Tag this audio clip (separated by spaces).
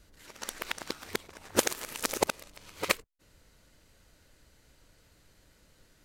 crack step freeze frost sound foot walk field-recording footstep effect cold frozen snow ice BREAK winter